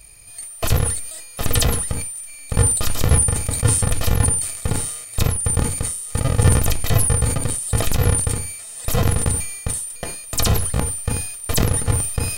Blips and beeps made on an Alesis micron